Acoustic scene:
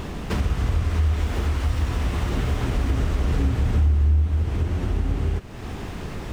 bus